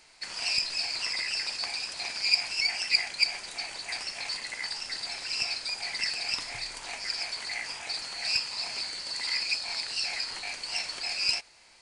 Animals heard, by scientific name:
Boana raniceps, Dendropsophus minutus, Dendropsophus nanus, Elachistocleis matogrosso, Pithecopus azureus